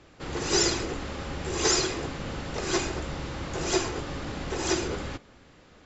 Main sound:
slide rail